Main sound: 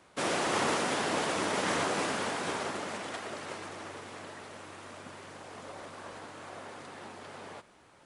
waves